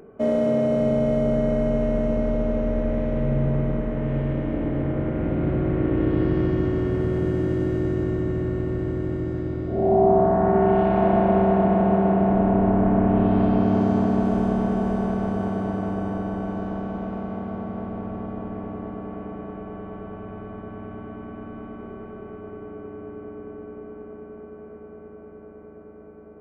this sound is not a traditional drone. i made different tunes